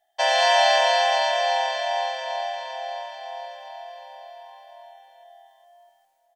jinglebell chime
chime, jinglebell